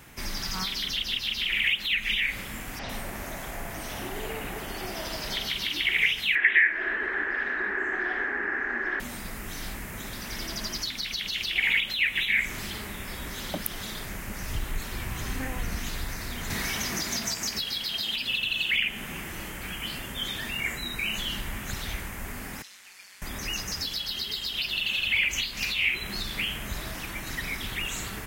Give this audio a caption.
This is a field recording in a village of 12 inhabitants, called Urgueira, belonging to the municipality of Águeda near the Serra do Caramulo in Portugal.